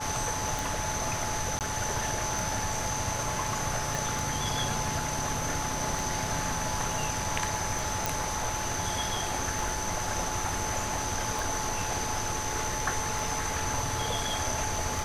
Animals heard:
Yellow-throated Euphonia